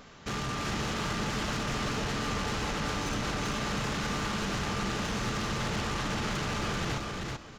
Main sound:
fan